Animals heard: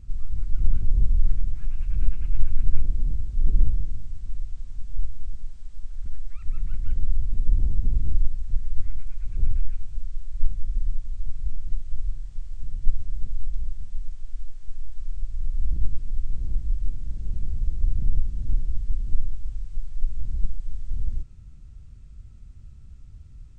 Band-rumped Storm-Petrel